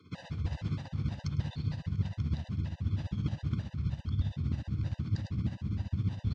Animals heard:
Olive-sided Flycatcher, Yellow-bellied Flycatcher